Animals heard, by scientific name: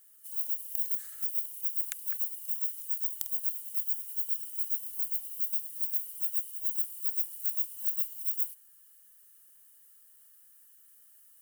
Platycleis intermedia